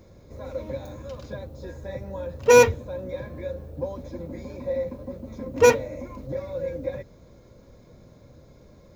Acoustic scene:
car